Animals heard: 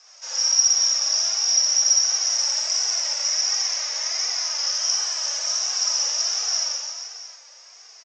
Great Antshrike, Plumbeous Antbird, unidentified bird